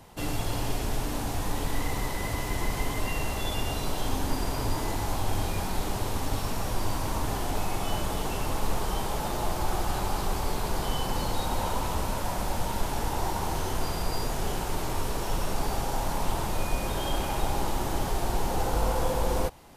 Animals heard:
Black-throated Green Warbler, Hermit Thrush, Ovenbird, Pileated Woodpecker